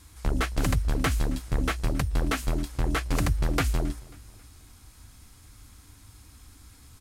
SNS GALLOPPE 3
a free tekno Bass/Drumloop
Made by SNS aka Skeve Nelis
drum, techno, bass, electro, tribe, bassloop, loop, tekno, drumloop